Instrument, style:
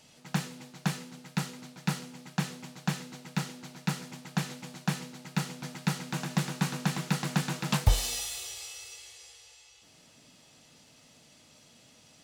drum kit, jazz